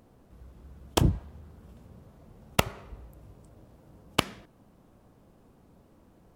Sonido de fruta golpeando
golpe, golpes, fruta